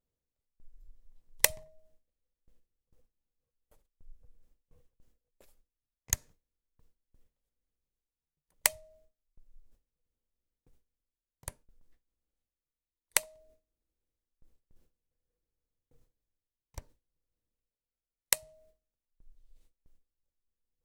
Light switch with two elements, one bassy and one resonant. Possibly good for user interface SFX.